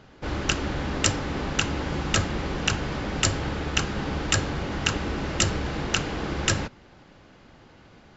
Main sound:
valve